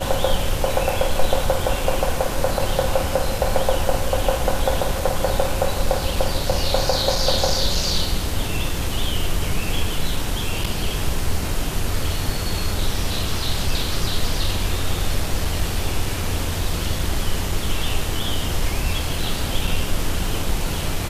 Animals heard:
American Robin, Black-throated Green Warbler, Ovenbird, Red-eyed Vireo, Yellow-bellied Sapsucker